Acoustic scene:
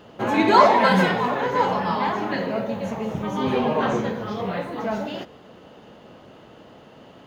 crowded indoor